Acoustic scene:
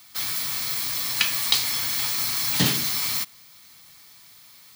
restroom